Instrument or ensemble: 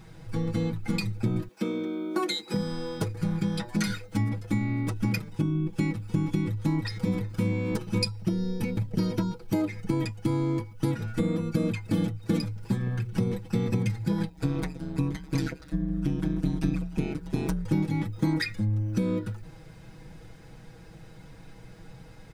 acoustic guitar